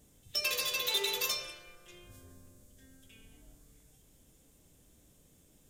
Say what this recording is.
short fragment of African music played with kora, an harp-like West African instrument:
Recorded with Soundman OKM mics into PCM M10 recorder. Equalized and normalized